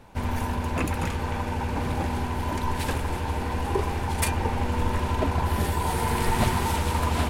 Marine cranes, from a punt, moving at sea (sound recorded from a boat with the engine running).